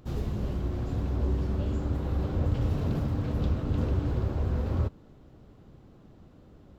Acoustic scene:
bus